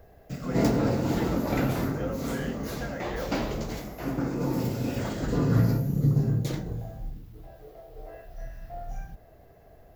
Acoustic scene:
elevator